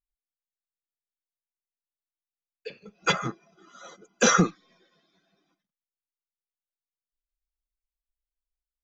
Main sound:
cough